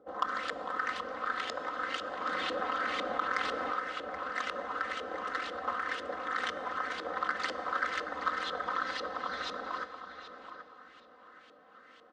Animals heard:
Ovenbird